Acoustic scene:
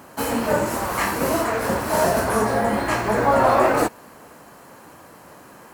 cafe